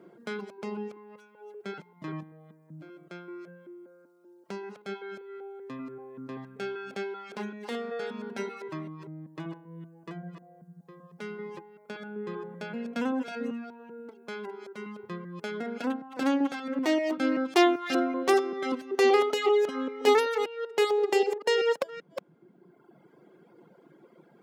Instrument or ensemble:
acoustic guitar